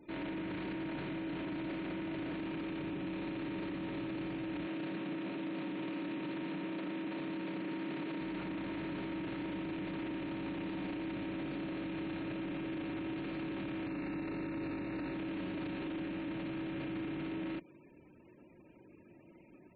Everybody has left, the elevators have come to a stand still but ventilators, compressors and other electrical equipment is still humming before switching to stand-by mode. Recorded with a Nagra Ares-PII+ with the Nagra NP-MICES XY stereo mic. Applied some low end roll off EQ, denoising and limiting.